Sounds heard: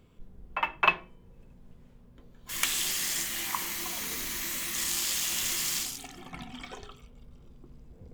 water